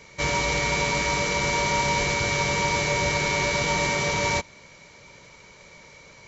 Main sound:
pump